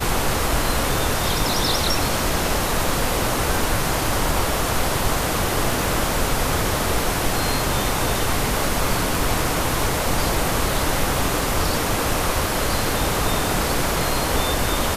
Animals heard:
Dusky Flycatcher, MacGillivray's Warbler, Mountain Chickadee, Mountain Quail